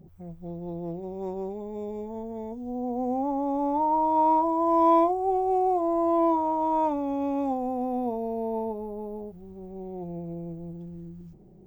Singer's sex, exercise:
male, scales